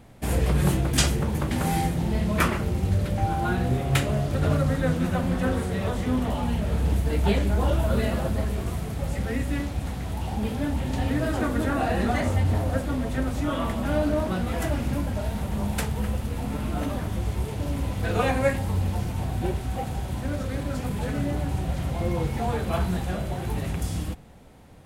A little place where sell mexican food
Ambience, Food, Restaurant, Tacos